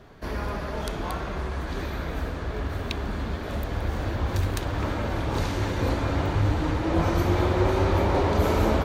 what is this
London Underground Station Covent Garden Platform
Record some Covent Garden London Underground Platform Ambience
Covent, Underground, Station, Ambience, Tube, Subway, Garden, London, Train, Doors, Platform, Announcement